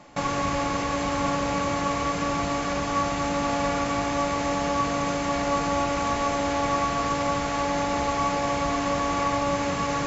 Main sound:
fan